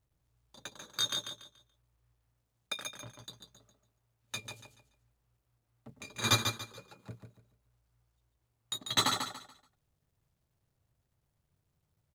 Box Up Bottles and Stuff FF394
Boxing up glass bottles. High pitched tinging of glass on glass contact, low rumble of sliding glass, glass rubbing glass. A few low pitch thumps of box movement.
Glass-bottles, Bottle-movement